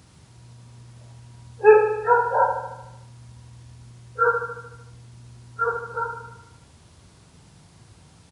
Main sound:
dog bark